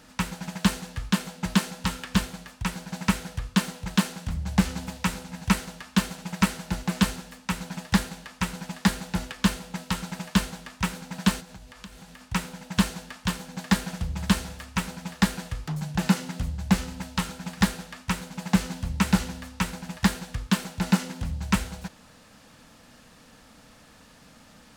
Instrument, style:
drum kit, neworleans